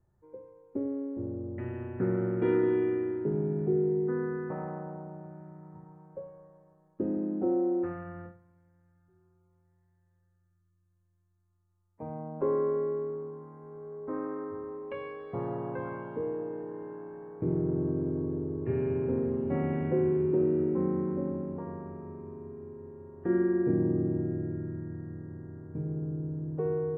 pianosound made with m4l